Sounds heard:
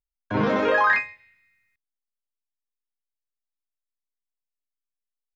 piano, keyboard (musical), musical instrument, music